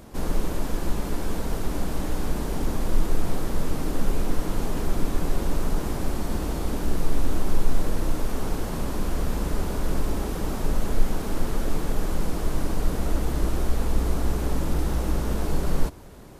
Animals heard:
Black-throated Green Warbler